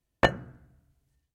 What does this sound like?
stone on stone impact16
stone falls / beaten on stone
concrete, impact, strike